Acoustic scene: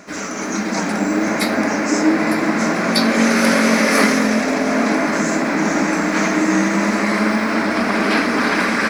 bus